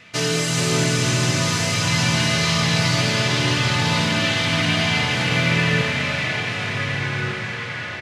A sound of a synthesizer recently I got. I think it's more powerful than Xfer Serum.